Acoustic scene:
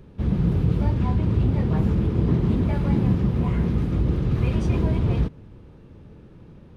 subway